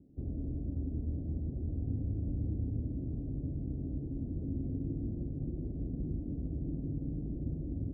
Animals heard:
Wood Thrush